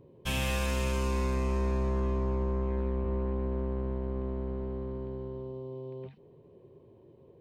12 C death metal guitar hit
Guitar power chord + bass + kick + cymbal hit
bass, black, blackmetal, death, deathmetal, guitar, hit, metal